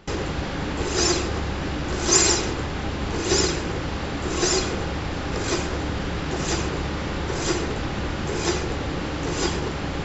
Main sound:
slide rail